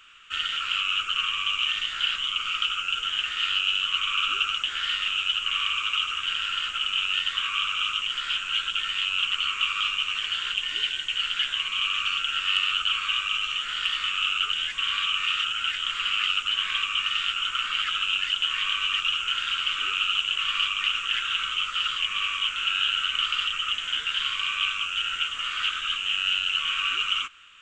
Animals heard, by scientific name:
Dendropsophus nahdereri, Leptodactylus latrans, Scinax perereca